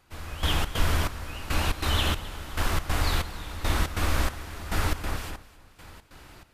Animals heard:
Red-eyed Vireo, Scarlet Tanager